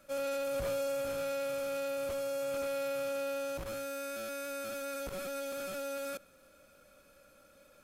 Weird FX Loop :: Almost Òrganic Nasal
This almost organic sounding sound loop, resembles somewhat of an ethnic instrument. It was created with a no-input-mixing-desk controlled and modulated feedback "noise".